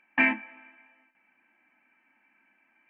DW A M GT CHOP
DuB HiM Jungle onedrop rasta Rasta reggae Reggae roots Roots
HiM, Jungle, rasta, reggae, roots